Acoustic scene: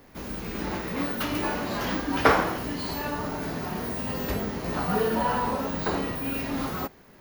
cafe